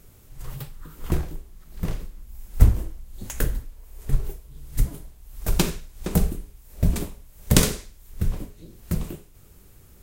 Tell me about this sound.
Getting down from stairs
floor, downstairs, steps, footsteps, walk, walking, stairs